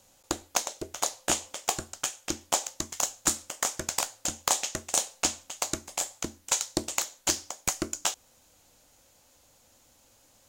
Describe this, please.
SHOT HER DOWN2 Percussion
A collection of samples/loops intended for personal and commercial music production. For use
All compositions where written and performed by
Chris S. Bacon on Home Sick Recordings. Take things, shake things, make things.
acapella, acoustic-guitar, bass, beat, drum-beat, drums, Folk, free, guitar, harmony, indie, Indie-folk, loop, looping, loops, melody, original-music, percussion, piano, rock, samples, sounds, synth, vocal-loops, voice, whistle